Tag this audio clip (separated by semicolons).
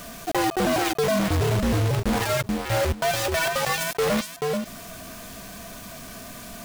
bass; kat; leftfield; electro; chords; acid; synth; idm; glitch; thumb; alesis; micron; beats; base; ambient